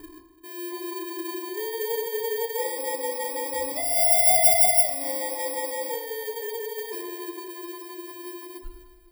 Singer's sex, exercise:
female, arpeggios